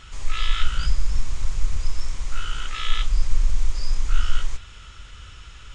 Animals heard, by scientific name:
Scinax perereca